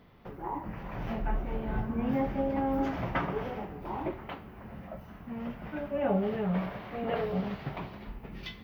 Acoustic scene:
elevator